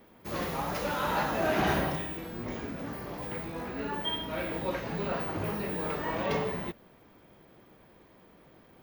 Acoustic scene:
cafe